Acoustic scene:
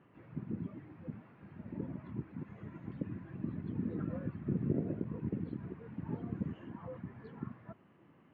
park